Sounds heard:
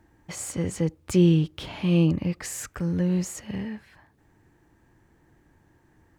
human voice